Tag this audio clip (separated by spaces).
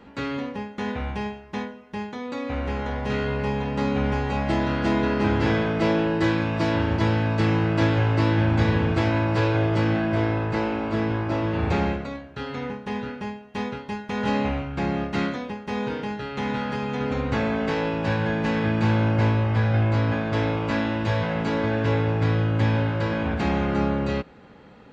improv piano unedited electric practice rough improvisation theme